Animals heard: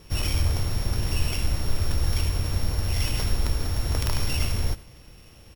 Red-eyed Vireo